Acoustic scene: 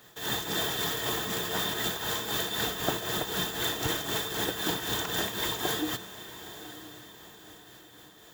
kitchen